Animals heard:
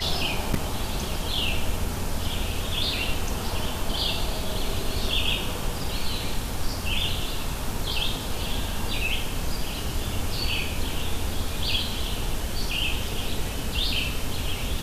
Eastern Wood pewee, Red-eyed Vireo